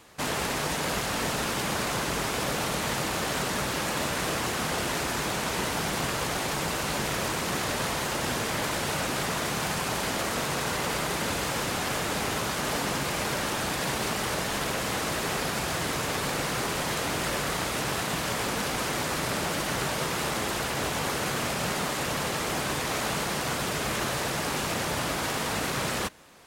Stream Rapids 1
creek, current, lake, marsh, outdoor, rapids, river, stream, streaming, water